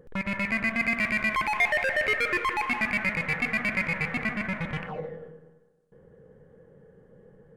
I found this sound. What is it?
robot chat
A 1950s robot enlightening its alien master on the virtues of time travel. or something.
50s, sci-fi